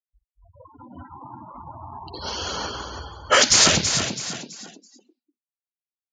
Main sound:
sneeze